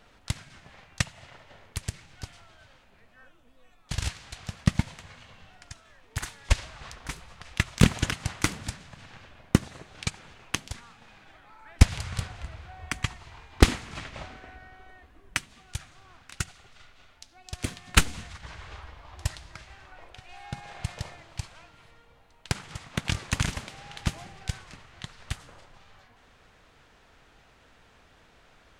CW Battle Nearby
Recorded at a US Civil War re-enactment, Oregon, USA, 2012. Black powder rifles, cannons, almost a full battle. Lots of range. Marching past about 15 feet away, up to about a football length from the action with a Tascam DR-08.
cannon, cavalry, Civil-War, field-recording, gun, rifle, war